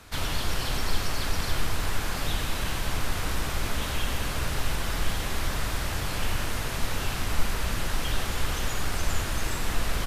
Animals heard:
Blackburnian Warbler, Ovenbird, Red-eyed Vireo